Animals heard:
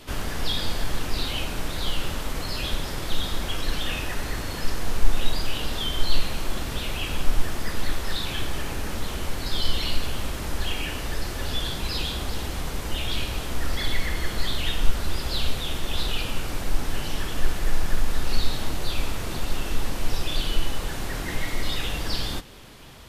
American Robin, Black-throated Green Warbler, Blue-headed Vireo, Red-eyed Vireo